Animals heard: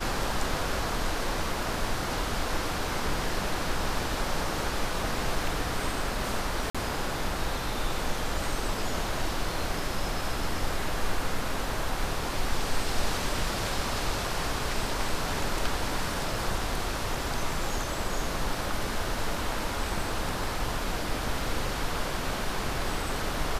Blackburnian Warbler, Brown Creeper, Winter Wren